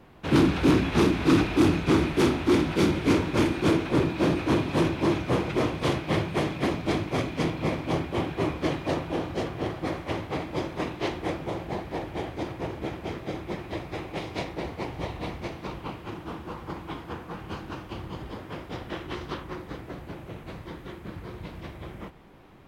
Juna, höyryveturi, vihellys, lähtö / A steam train, steam locomotive, whistle, bumpers crashing, pulling away puffing, receding
Veturi (Tr1) ja 10 vaunua. Vihellys, lähtö puuskuttaen, puskurit ryskyvät, juna etääntyy.
Paikka/Place: Suomi / Finland / Rajamäki
Aika/Date: 06.04.1971
Field-Recording, Finland, Finnish-Broadcasting-Company, Juna, Junat, Raideliikenne, Rail-traffic, Railway, Rautatie, Soundfx, Steam-train, Suomi, Tehosteet, Train, Trains, Vihellys, Whistle, Yle, Yleisradio